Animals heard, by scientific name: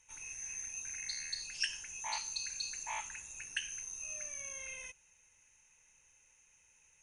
Dendropsophus minutus, Dendropsophus nanus, Leptodactylus podicipinus, Physalaemus albonotatus, Scinax fuscovarius